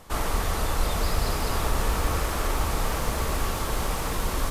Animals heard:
Yellow-rumped Warbler